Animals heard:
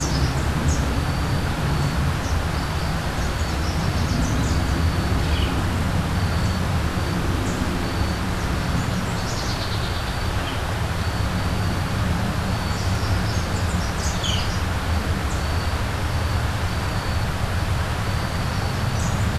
Rufous-capped Warbler, Yellow-throated Vireo